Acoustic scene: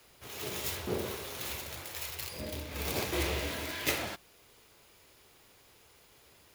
restroom